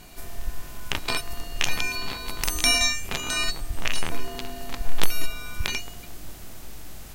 I used a TASCAM DR-07MK2.